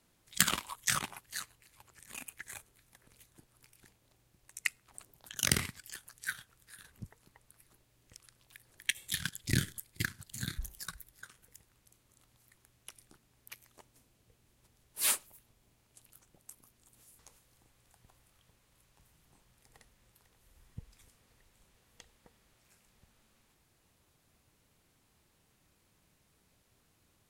Dog Chewing Snack
Sound of my dog happilly chewing a snack.